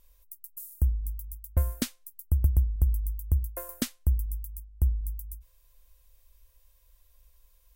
this is a ghetto beat i made for the purpose of looping, it is at 120bpm.